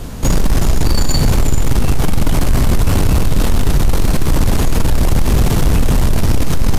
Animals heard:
Black-throated Green Warbler, Golden-crowned Kinglet